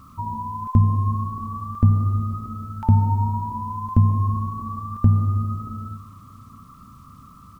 I generate drum bass six times and whistle two times, and I apply reverberation.